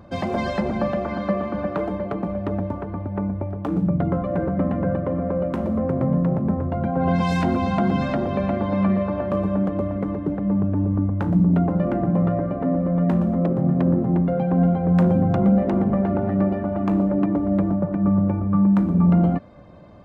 Uplifting ambient session, made in Ableton with several Sylenth VST's.